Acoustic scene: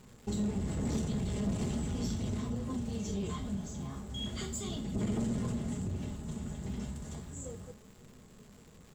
bus